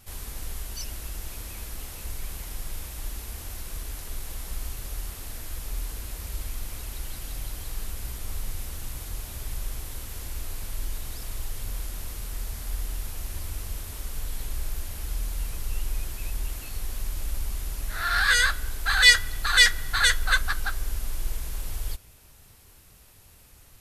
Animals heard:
Erckel's Francolin, Hawaii Amakihi, House Finch, Red-billed Leiothrix